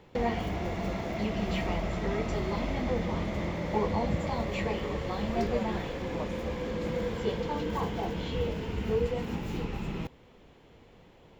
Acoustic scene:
subway